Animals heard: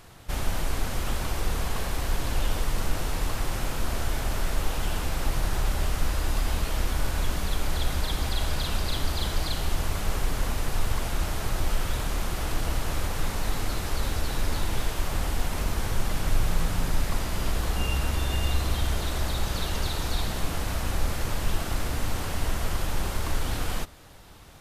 Hermit Thrush, Ovenbird